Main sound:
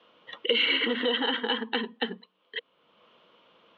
laughter